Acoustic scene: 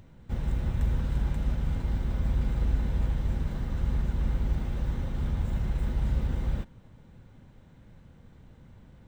car